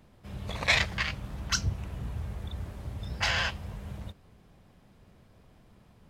Kottarainen, pesä, pönttö / Starling warning at the nesting box, birdhouse, wings, nails hitting the box, nestlings chirping faintly, other birds and distant traffic (Sturnus vulgaris)
Kottarainen ääntelee, varoittaa pesällä, siivet, pyrähdyksiä, kynnet osuvat pönttöön, poikasten ääniä. Lähiääni. Taustalla muita lintuja ja kaukaista liikennettä. (Sturnus vulgaris).
Paikka/Place: Suomi / Finland / Vihti
Aika/Date: 10.06.1968
Bird, Birdhouse, Birds, Feed, Field-Recording, Finland, Finnish-Broadcasting-Company, Kottarainen, Linnut, Lintu, Nest-box, Ruokinta, Ruokkia, Soundfx, Starling, Suomi, Tehosteet, Varoitus, Warn, Warning, Yle, Yleisradio